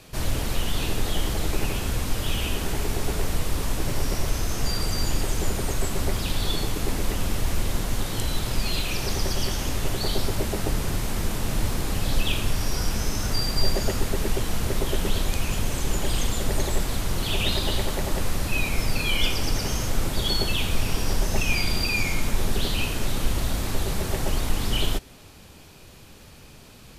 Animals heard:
Black-throated Blue Warbler, Black-throated Green Warbler, Blackburnian Warbler, Pileated Woodpecker, Red-eyed Vireo, Tufted Titmouse